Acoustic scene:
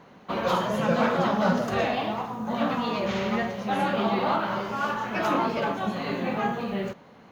crowded indoor